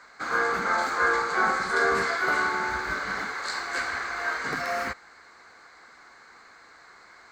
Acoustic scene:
cafe